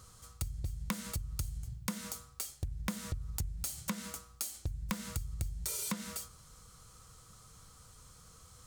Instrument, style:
drum kit, rock